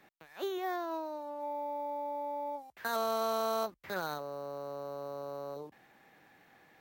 FreakenFurby Glitch 08
Samples from a FreakenFurby, a circuit-bent Furby toy by Dave Barnes. They were downsampled to 16-bit, broken into individual cues, edited and processed and filtered to remove offset correction issues and other unpleasant artifacts.